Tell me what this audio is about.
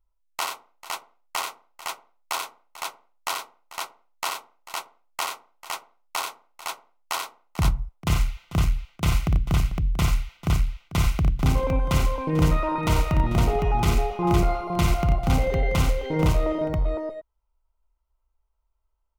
Mix Down Intro
intros, effect, sfx, sound, ringtone, loop, electronic, intro, jam, startup, digital, remix